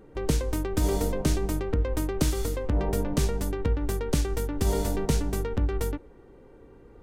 Axon 02 - Techno track loop
Synths : Ableton live,Silenth1,Kontakt,BIGROOMKIXSYNTH V1-1,bizunevst,shuniji.